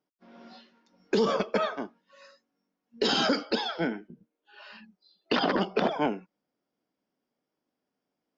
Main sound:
cough